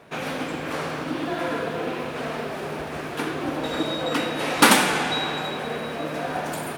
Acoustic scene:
subway station